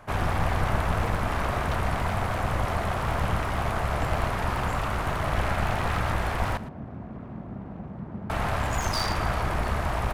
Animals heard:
Red-winged Blackbird